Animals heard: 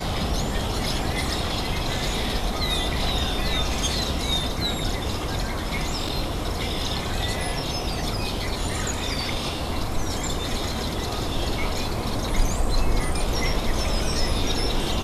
unidentified bird